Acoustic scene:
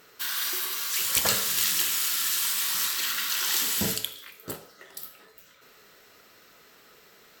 restroom